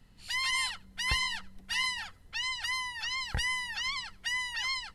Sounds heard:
gull and seagull, bird, wild animals, animal